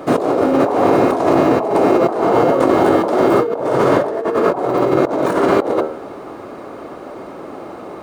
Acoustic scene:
subway station